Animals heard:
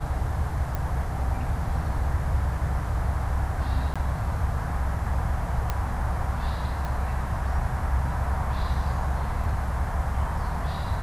Veery